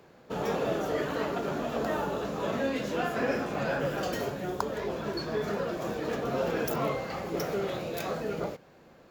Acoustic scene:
cafe